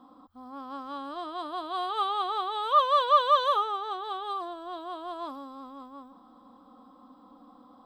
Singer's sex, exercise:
female, arpeggios